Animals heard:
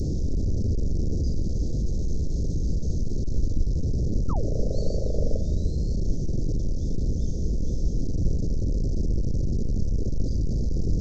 Black-and-white Warbler, Eastern Wood pewee, Hairy Woodpecker, Scarlet Tanager